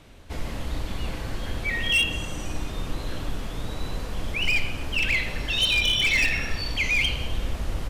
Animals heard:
American Robin, Black-throated Green Warbler, Eastern Wood pewee, Wood Thrush